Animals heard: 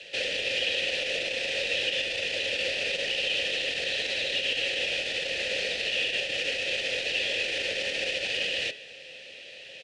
Ovenbird, Red-eyed Vireo